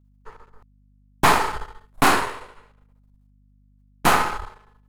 080103-008 sner iron
iron snare recording in H4n ZooM at iron box car